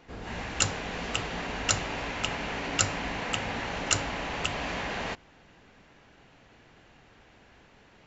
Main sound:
valve